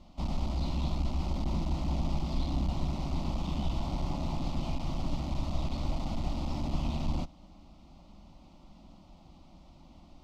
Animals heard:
Red-eyed Vireo